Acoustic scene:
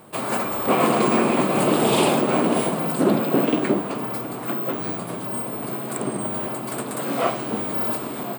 bus